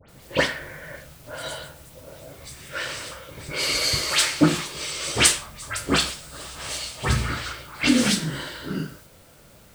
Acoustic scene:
restroom